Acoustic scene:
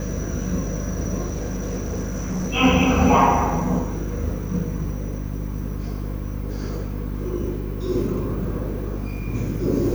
elevator